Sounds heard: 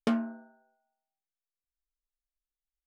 snare drum, drum, percussion, musical instrument, music